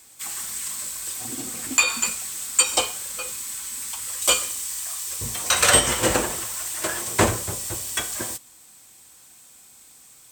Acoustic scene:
kitchen